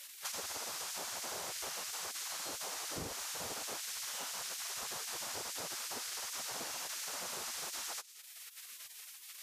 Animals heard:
Black-throated Green Warbler